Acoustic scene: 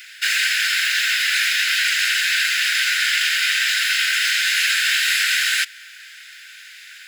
elevator